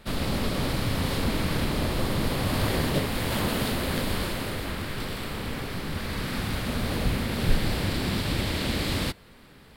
porto 19-05-14 quiet to moderate waves on rock beach closer recording
Quiet day, close recording of the breaking waves.
atlantic, beach, binaural, field-recording, ocean, rock, sand, sea, sea-side, spring, storm, surf, tide, water, wave, waves, wind